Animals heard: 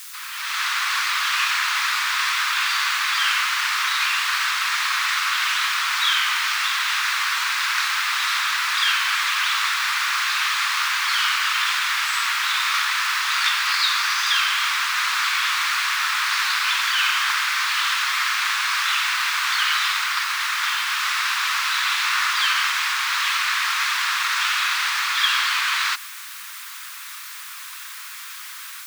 Black-capped Chickadee, Black-throated Blue Warbler, Northern Flicker, Red-eyed Vireo